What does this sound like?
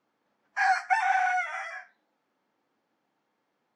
The Rooster in my yard
This is the sound of one of my roosters showing of the neighbors rooster.
rooster, chicken, cock-a-doodle-doo